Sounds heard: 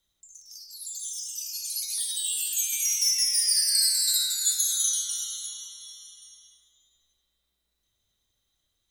wind chime, chime, bell